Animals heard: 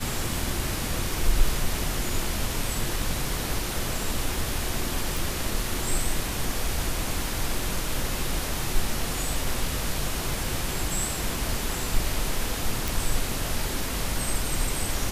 Golden-crowned Kinglet